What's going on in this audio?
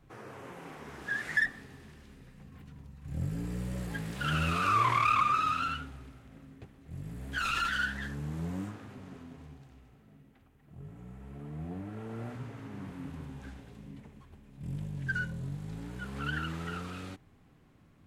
Henkilöauto, jarrutuksia, jarrutus / A car braking, screechy brakings on asphalt, Saab Gli, a 1984 model
Saab 900 Gli, vm 1984. Kirskuvia jarrutuksia asfaltilla.
Paikka/Place: Suomi / Finland / Vihti
Aika/Date: 06.03.1984
Auto, Autoilu, Autot, Brakes, Cars, Field-Recording, Finland, Finnish-Broadcasting-Company, Jarrut, Motoring, Soundfx, Suomi, Tehosteet, Yle, Yleisradio